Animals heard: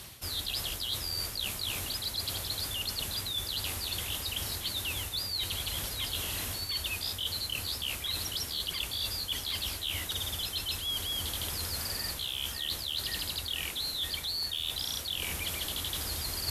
Erckel's Francolin, Eurasian Skylark